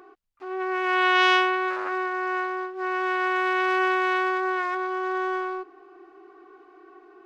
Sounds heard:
trumpet, brass instrument, musical instrument, music